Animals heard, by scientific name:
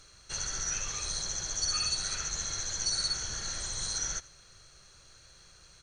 Boana albomarginata